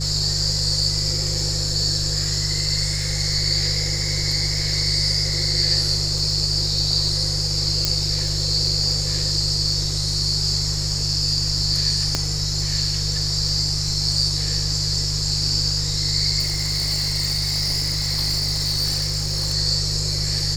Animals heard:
Black-faced Antthrush, Cinnamon-throated Woodcreeper